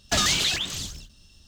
An industrial electronic effect. Created with Metaphysical Function from Native
Instruments. Further edited using Cubase SX and mastered using Wavelab.